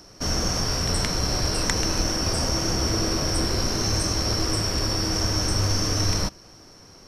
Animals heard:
unidentified bird